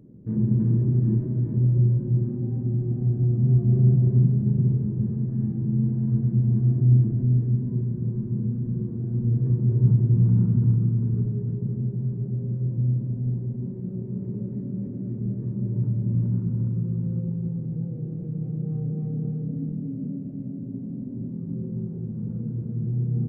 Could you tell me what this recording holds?
Ghost wails
A sound made to envoke eerie creepy feelings.
Could be used in a creepy animation, or location in
a game. It was created from a clip of me humming.
This sound, like everything I upload here,
ghost, eerie, creepy, synthetic, sinister, atmosphere, fearful, free, voice, howl, spook, night, spooky, spectre, atmospheric, scary, voices